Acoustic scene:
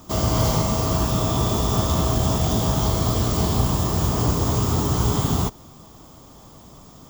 park